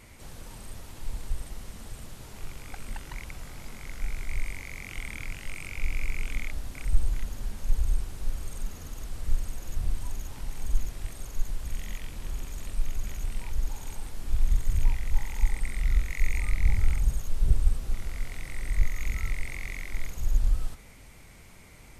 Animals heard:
Garganey